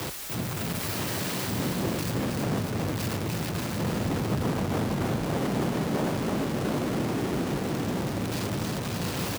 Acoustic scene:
street